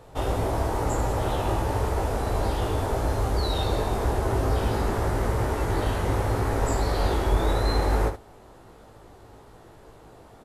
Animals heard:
Eastern Wood-Pewee, Red-eyed Vireo, Red-winged Blackbird